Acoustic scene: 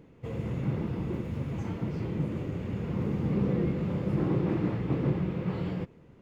subway